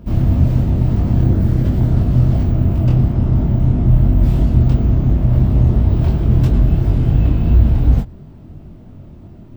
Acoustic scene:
bus